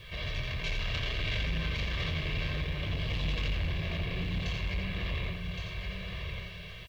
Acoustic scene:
bus